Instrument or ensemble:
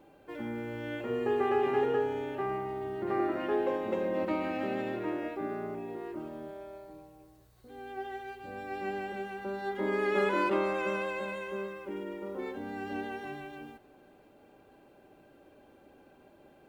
accompanied violin